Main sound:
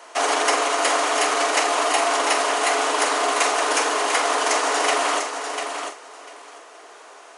sewing machine